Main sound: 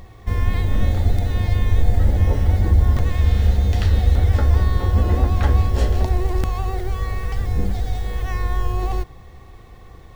mosquito